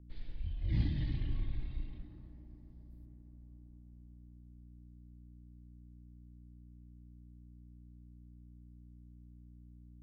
Kong Roar complete
A monster roar I was inspired to do after watching the new Kong movie.
Scary, Slow, Fantasy, Alien, Monster, Large, Snarl, Creature, Horror, Kong, Roar, Zombie, Scream, Growl, Animal